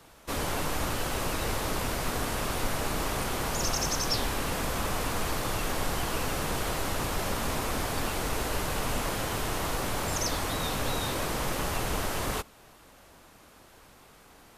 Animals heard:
Mountain Chickadee